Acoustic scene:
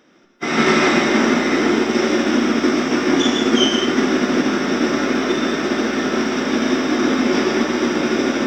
subway